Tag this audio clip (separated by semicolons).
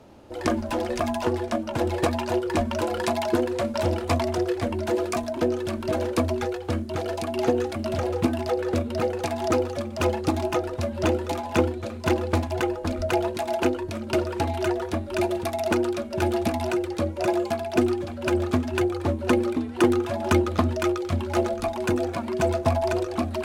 angklung; ciptagelar; field-recording; harvest; jawa-barat; rural; sunda